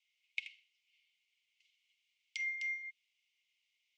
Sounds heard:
keyboard typing, phone ringing